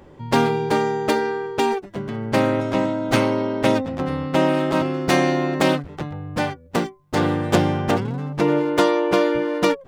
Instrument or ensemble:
acoustic guitar